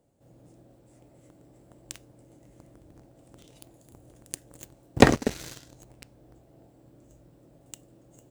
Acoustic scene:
kitchen